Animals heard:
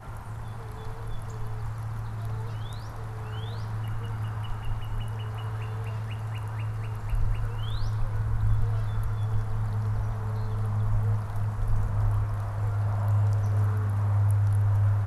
Canada Goose, Northern Cardinal, Song Sparrow